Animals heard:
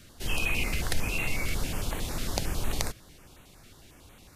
American Robin